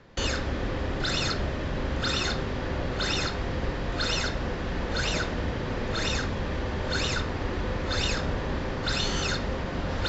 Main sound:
slide rail